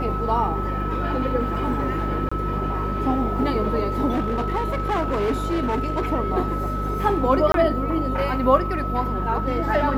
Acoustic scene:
crowded indoor